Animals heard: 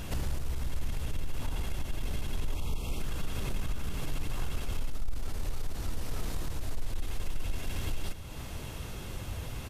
American Crow, Red-breasted Nuthatch